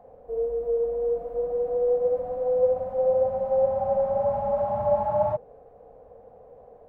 drum and bass FX atmosphere dnb 170 BPM key C